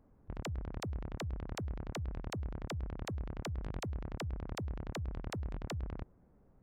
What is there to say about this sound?
DARK kick and bass 160BPM
psytrance kick and bass 160bpm
trance, psy-trance, goatrance, psykick